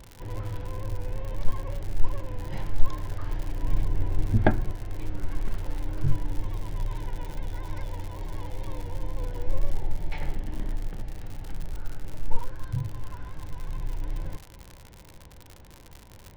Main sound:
mosquito